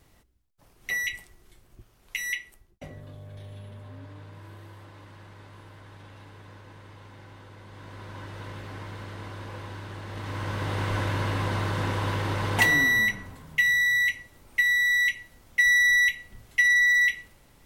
KitchenEquipment Microwave Mono 16bit
messing with the microwave